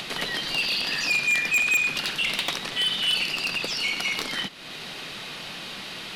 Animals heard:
Apapane, Iiwi